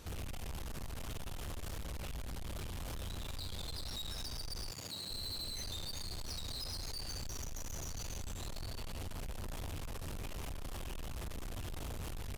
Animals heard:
Eastern Wood pewee, Red-eyed Vireo, Winter Wren